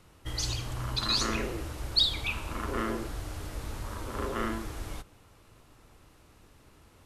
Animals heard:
Gray Catbird